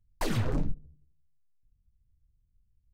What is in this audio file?
Heavy Anti Air Blaster
Gun, videgame, Pulse, Rifle, Heavy, Fire, Pew, Machine, Loud, Laser, Shot, Gunshot, Shoot, Rikochet, SciFi, Blaster, Light, Bang